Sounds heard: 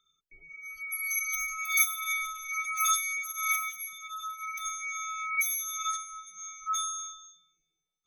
musical instrument, music